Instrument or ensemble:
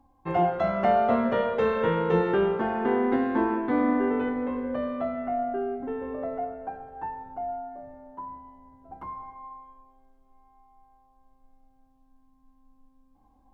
solo piano